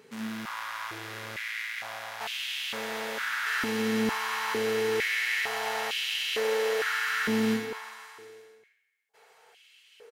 Me direct rendering dramatic stabs and swells with the Neumixturtrautonium plugin for use in as scene transitions, video game elements or sample loops.
trautonium, loop, stab, vst, swell, soundscape